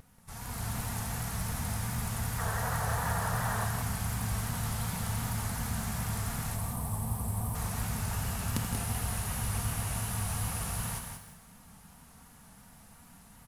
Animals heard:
Northern Flicker